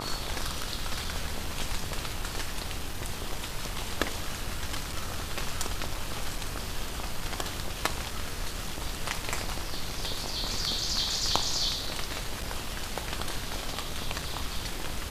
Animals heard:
Black-throated Green Warbler, Ovenbird